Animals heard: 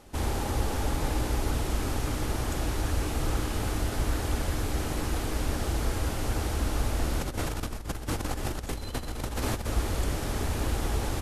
Gray Catbird